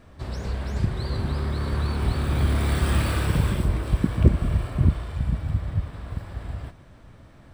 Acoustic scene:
street